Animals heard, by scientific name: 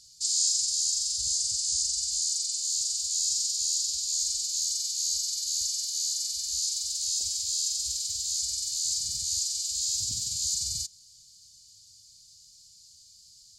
Hadoa duryi